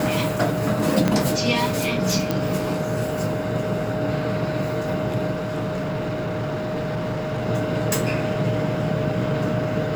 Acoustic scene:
elevator